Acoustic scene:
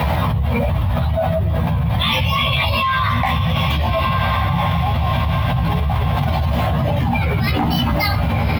residential area